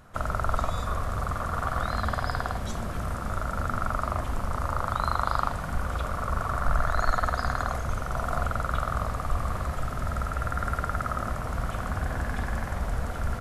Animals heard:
Downy Woodpecker, Eastern Phoebe